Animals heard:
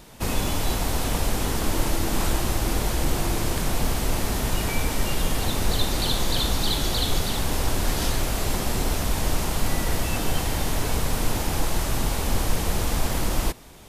Hermit Thrush, Ovenbird